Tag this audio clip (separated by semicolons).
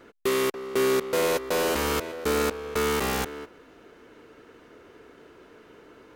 loop; beat; trance; dream; dj; abstract; dance; 120; bpm; techno; atmosphere; synth; club